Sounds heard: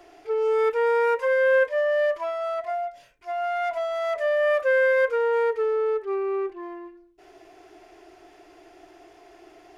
wind instrument and woodwind instrument, musical instrument, music